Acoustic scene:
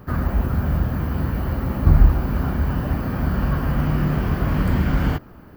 residential area